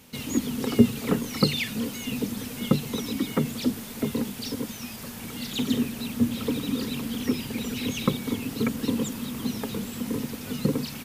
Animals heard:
Red-fronted Barbet